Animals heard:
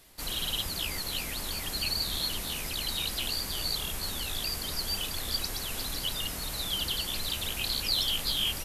Eurasian Skylark